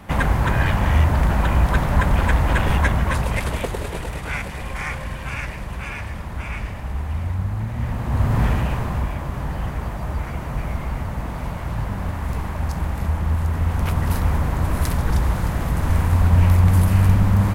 Maksimir pond
ducks flying at night over the pond in MaKsimir Park, Zagreb, Croatia, march 2012